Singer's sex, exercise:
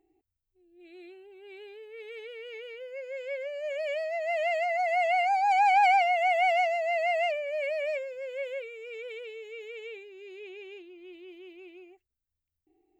female, scales